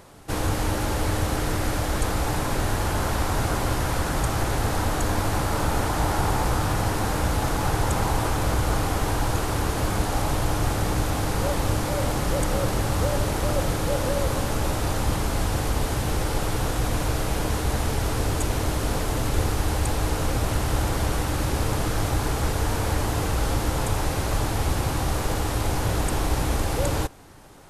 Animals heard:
Barred Owl